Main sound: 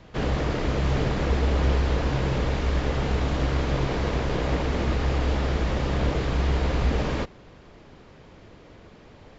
fan